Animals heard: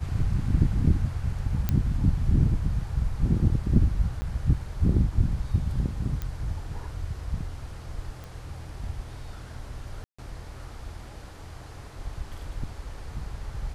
Gray Catbird